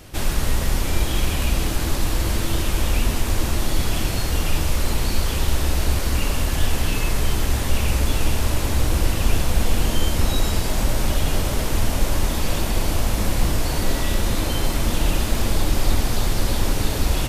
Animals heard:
Hermit Thrush, Ovenbird, Red-eyed Vireo